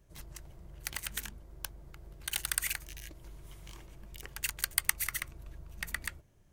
Vintage camera clicks and wind
Mono sound of a vintage camera in action
35mm-camera, camera-rewind, Vintage-camera, camera-wind, film-camera, camera-shutter, rolliflex